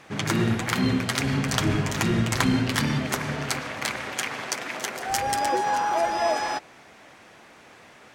WALLA Ballpark Organ Cheering Charge
This was recorded at the Rangers Ballpark in Arlington on the ZOOM H2. The organ playing the charge song.
ballpark, baseball, charge, crowd, field-recording, music, organ, sports, walla